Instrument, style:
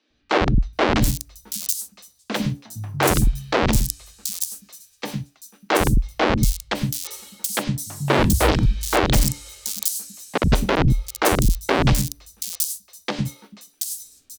drum kit, rock